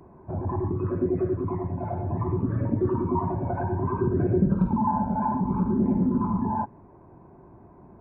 Sound created for the Earth+Wind+Fire+Water contest.
Starting from NASA ozone monitoring data feeding a custom "Bidule" instrument.
The sound wanted is an abstraction of the earth, it can be seen as the resonance in the universe of the earth crying and screaming.
It was finalized in pro-tools using flanger, envelope filter, compressor and others effects.
Earth = cry of the ozone hole.
bidule, competition, contest, earth, nasa, space, synthetic